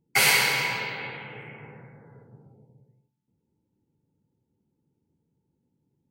Gt release 02
Single reverberating hit using my Gtrelease sample.